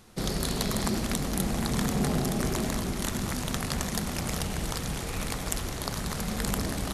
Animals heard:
Common Yellowthroat